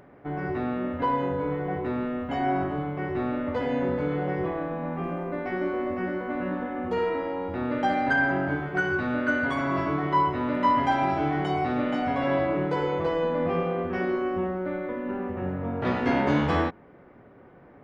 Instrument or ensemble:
solo piano